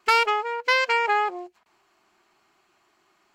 DM 150 F# SAX RIFF
DuB HiM Jungle onedrop rasta Rasta reggae Reggae roots Roots
HiM, Jungle, roots, rasta, DuB, onedrop, reggae